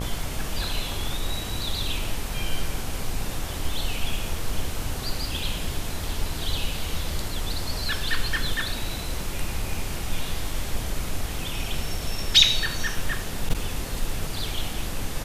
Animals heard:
American Robin, Black-throated Green Warbler, Blue Jay, Common Yellowthroat, Eastern Wood pewee, Red-eyed Vireo